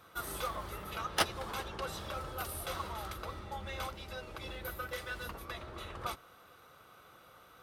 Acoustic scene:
car